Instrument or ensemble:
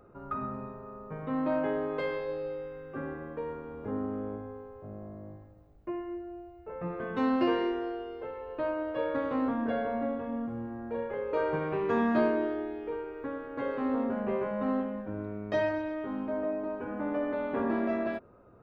solo piano